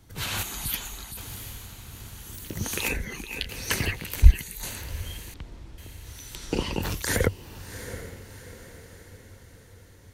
Bull Dog Licking Himself 2
My old english bull dog licking himself, recorded up close. Very good for gross monster sounds.
big, breathe, breathing, bull, close, creature, deep, dog, gross, horror, licking, monster, pet, up